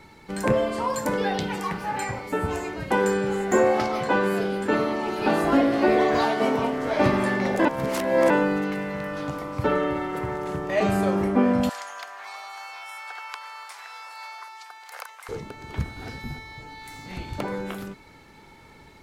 Primary school orchestra tuning up before their Christmas concert. You can hear violins, drums, saxaphone etc and the music teacher (English accent) telling them what to do. The piano comes in about half way through and gently starts to play O Come All Ye Faithful